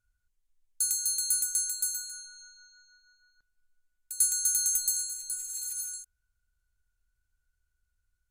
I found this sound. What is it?
Small bells, various
Recorded 4 different small bells ringing.
No post-production modifications.
Recorded with my Roland R-05 recorder in my 600 pound Eckel Portable sound booth which I bought for $150 used.
Comments / suggestions for improvement welcome. Thanks
ring, ding, bells